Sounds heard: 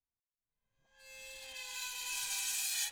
screech